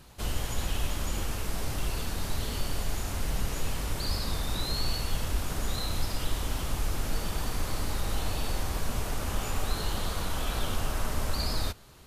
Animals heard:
Black-throated Green Warbler, Eastern Phoebe, Eastern Wood pewee, Red-eyed Vireo, Scarlet Tanager